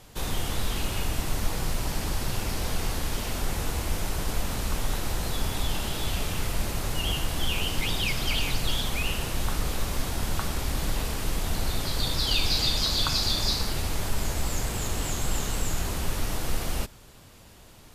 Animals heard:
Black-and-white Warbler, Chestnut-sided Warbler, Ovenbird, Scarlet Tanager, Veery